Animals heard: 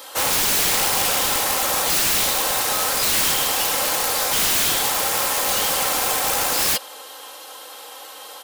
Eastern Wood pewee, Red-eyed Vireo